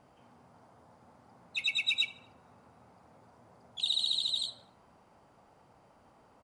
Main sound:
bird chirp